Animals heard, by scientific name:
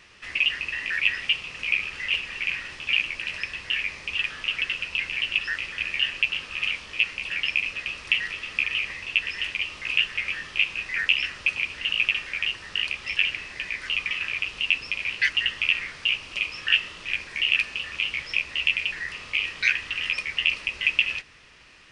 Boana bischoffi, Sphaenorhynchus surdus